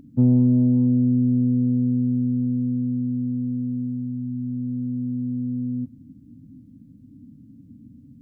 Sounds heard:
bass guitar, guitar, plucked string instrument, musical instrument, music